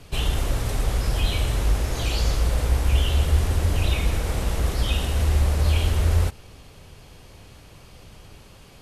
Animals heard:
Red-eyed Vireo